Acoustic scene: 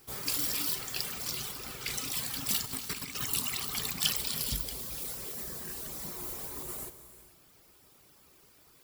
restroom